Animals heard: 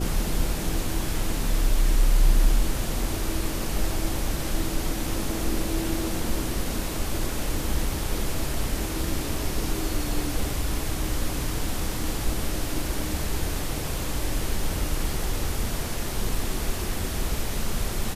Black-throated Green Warbler